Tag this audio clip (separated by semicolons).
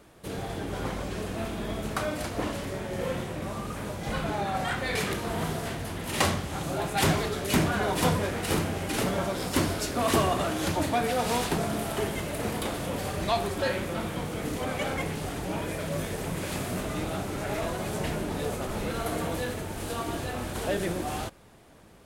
central; chile; food; market; mercado; ostras; oyster; restaurant; santiago; sea